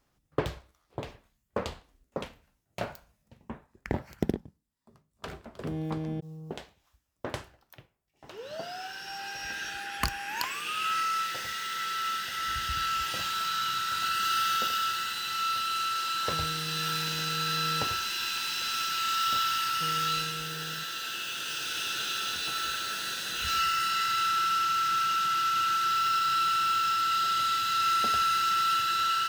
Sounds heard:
footsteps, phone ringing, vacuum cleaner